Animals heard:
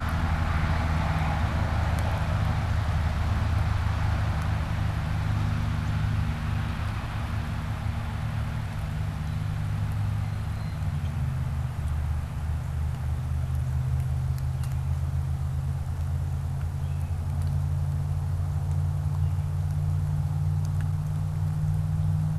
American Robin, Blue Jay